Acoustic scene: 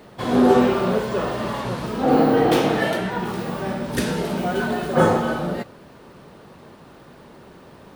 crowded indoor